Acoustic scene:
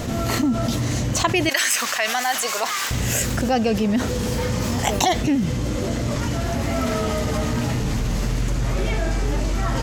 crowded indoor